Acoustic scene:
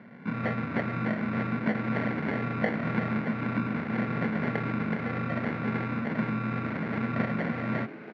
restroom